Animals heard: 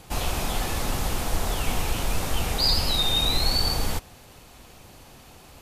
Eastern Wood pewee